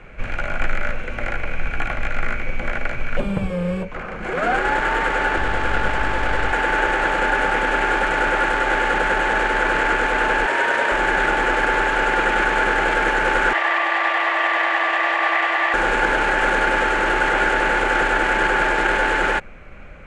The sound of a working Sharp Viewcam VL-E760U Video8 Camcorder.
Recorded with Zoom H6.
8mm, 90s, button, cassette, click, digital, DV, eject, electric, fast, forward, heads, Hi8, loading, machine, mechanical, minidv, noise, pause, player, recorder, rewind, sony, stop, tape, television, TV, VCR, Video8